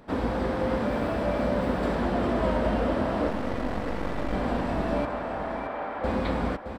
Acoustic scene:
subway station